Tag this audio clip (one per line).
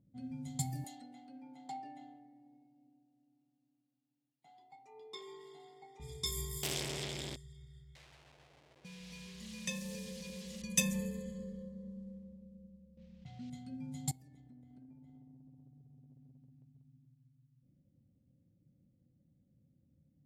key
C
morphagene
mbira
Spliced